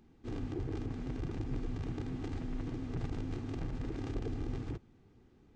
20170421 Noise Hum and Crackles Created with Supercollider
Noise, hum, and crackles, created with programming in SuperCollider. This is created by playing around with Buffer recording and playing back.
hum, crackles, drone, noise